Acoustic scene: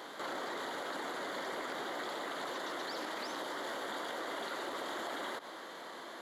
park